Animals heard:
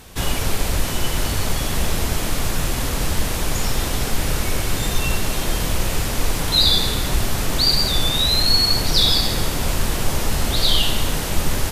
Black-capped Chickadee, Blue-headed Vireo, Eastern Wood pewee, Hermit Thrush